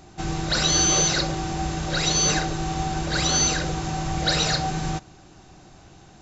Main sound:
slide rail